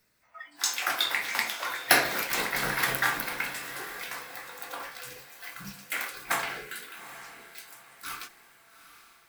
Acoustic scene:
restroom